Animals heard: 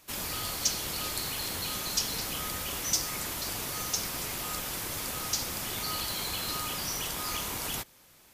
Gray Apalis